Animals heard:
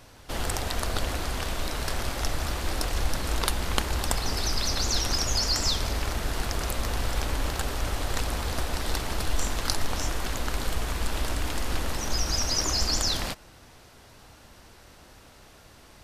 Chestnut-sided Warbler